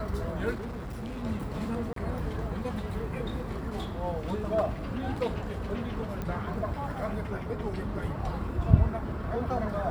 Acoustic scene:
park